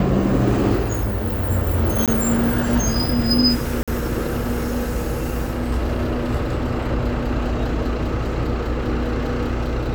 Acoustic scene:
street